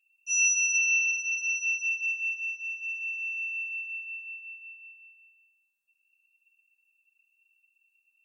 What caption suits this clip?
A nice crisp sound, rather high-pitched.
bell, bowl, meditation, zazen, zen